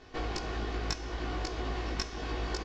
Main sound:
valve